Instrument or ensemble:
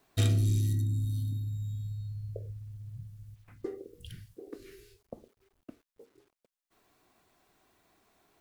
kalimba